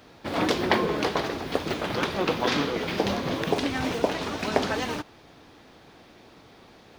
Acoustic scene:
subway station